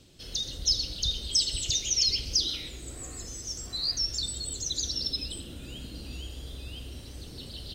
120405 spring afternoon in the forest
Spring afternoon in a forest north of Cologne. Different species of song birds.
Zoom H4n